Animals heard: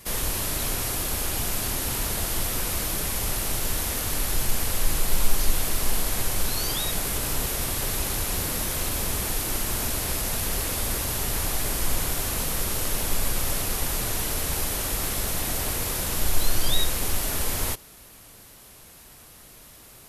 Hawaii Amakihi